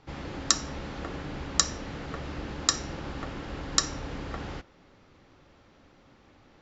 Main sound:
valve